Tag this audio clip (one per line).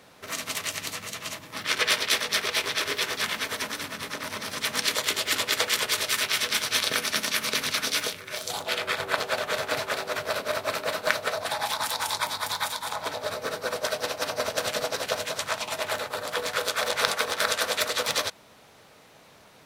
Bathroom
Toilet
Toothbrush
Toothpaste
Tooth
Teeth
Dental
Restroom